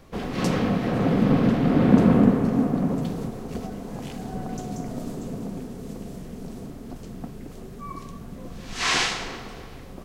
Fiestas en Güimil
Fiestas patronales en la aldea de Güimil (Vilarmaior - Galicia)
Grabado con una Zoom H2.
Se escuchan las bombas de palenque que las gentes del lugar tiran desde el campo de la fiesta en la iglesia. Una señora baja por el camino, se escuchan sus pasos. Pasa poco después un coche. Se escuchan ladridos lejanos.
Festas en Güimil. A xente da aldea está de patrón e hai que celebralo tirando bombas de sete estalos.
agriculture, bombas-de-palenque, church, country, countryside, rural, walk